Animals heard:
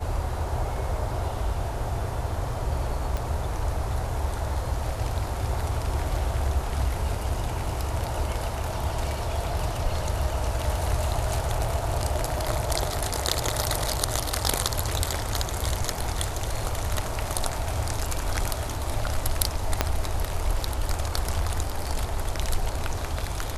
Northern Flicker